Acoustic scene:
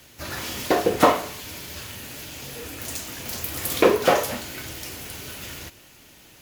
restroom